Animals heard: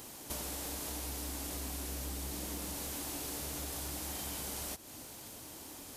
Blue Jay